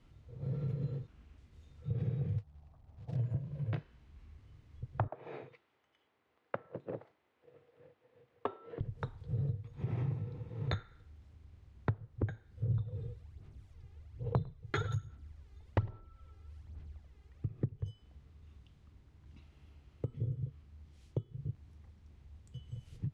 Assorted Ceramic Bottles, Jugs and Bowls clanking against each other, sliding over a wooden surface, being touched or put down, scraping the Ceramic bowl with a metal Spoon and placing the bottle ready to pour into another ceramic glass.